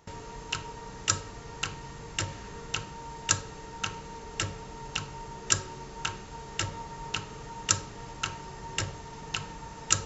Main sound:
valve